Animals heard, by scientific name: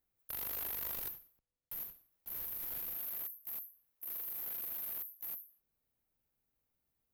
Tettigonia longispina